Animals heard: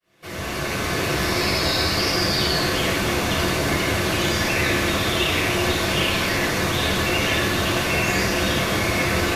Black-headed Grosbeak, Orange-crowned Warbler